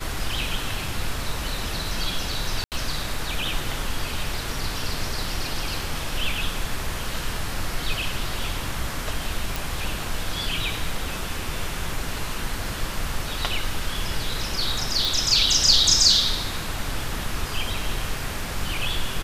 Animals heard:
Ovenbird, Red-eyed Vireo